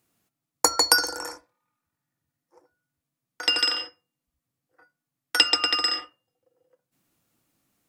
Glass Drop Knock On Table Floor Pack
Shattering, Crash, Knock, Crack, Dinner, Cleaning, Clinking, Wine-Glass, Clink, Breaking, Glass-Jar, Foley, Glass-Cup, Spoon, Kitchen, Fork, Ding, Dong, Broken, Table, Cracking, Jar, Cutlery, Metal, Shatter, Breaking-Glass, Glass, Hit, Glass-Bowel, Knife